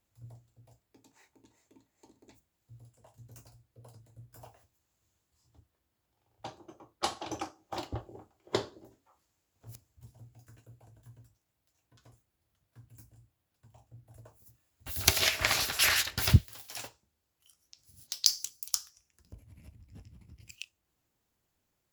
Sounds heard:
keyboard typing